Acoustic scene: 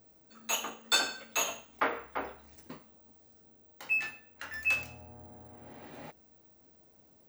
kitchen